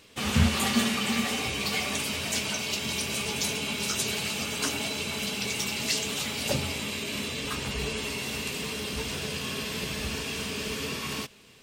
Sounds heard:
running water, toilet flushing